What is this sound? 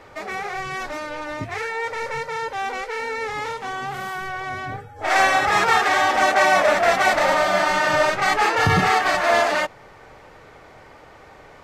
hunting horn players team registered at a hunting horn contest in Montgivray (France)
traditions, horn, hunting, france